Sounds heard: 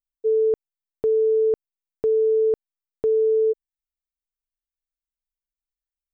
telephone, alarm